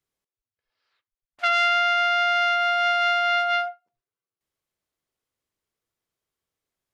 Part of the Good-sounds dataset of monophonic instrumental sounds.
instrument::trumpet
note::F
octave::5
midi note::65
good-sounds-id::2847
F5, neumann-U87, single-note